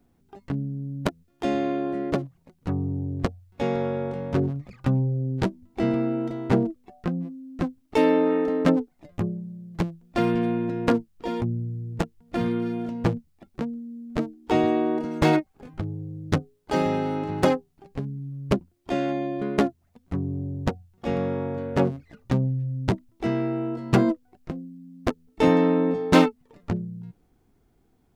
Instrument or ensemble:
acoustic guitar